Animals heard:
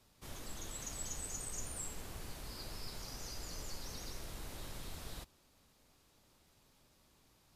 Black-throated Blue Warbler, Blackburnian Warbler, Nashville Warbler, Ovenbird